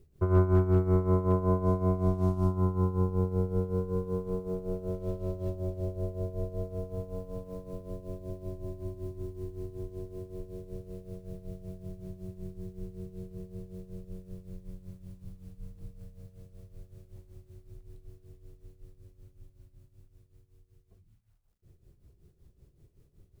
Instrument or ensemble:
grand piano